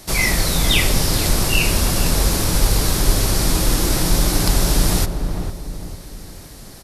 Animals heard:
Streaked Saltator